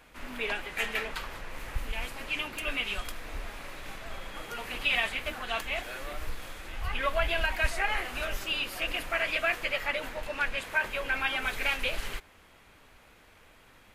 Mercat - Pla a Catalunya
This sound was recorded with an Olympus WS-550M and describes the ambient of the city in the market, on Saturday.
conversation, figueres, market, people